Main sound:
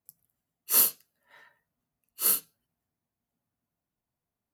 sniff